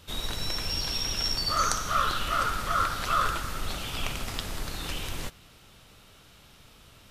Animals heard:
American Crow, Black-throated Green Warbler, Eastern Wood pewee, Red-eyed Vireo